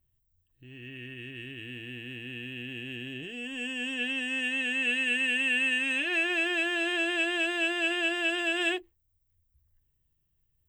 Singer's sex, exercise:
male, long tones